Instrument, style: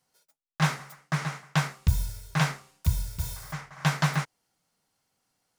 drum kit, neworleans